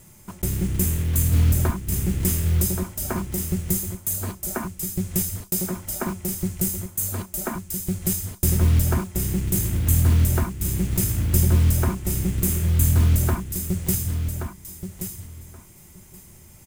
Mother-Accelerated
Simple dub beat intro.
~ WindTryst Farm Lat: 40.84985724428507
................... Lon: -77.86968290805817